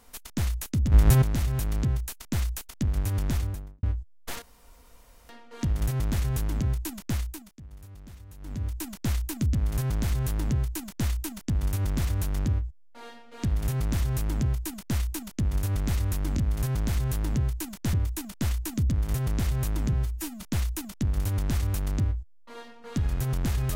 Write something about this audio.
8-bit ElectroHouse
8-Bit/Nintendo inspired electrohouse track. Ableton Live, with the free VST's: Toad and Peach.